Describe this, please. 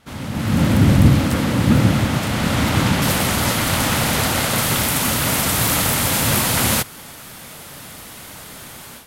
Storm in stereo
Piece of weather recorded with H2n